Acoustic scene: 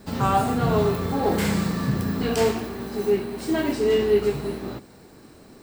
cafe